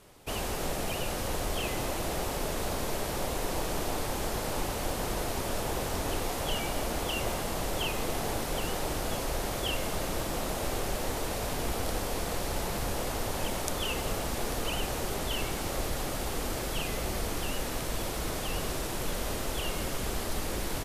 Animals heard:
American Robin